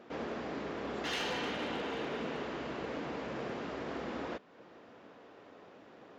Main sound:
fan